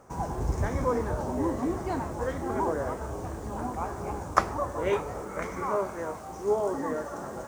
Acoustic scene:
park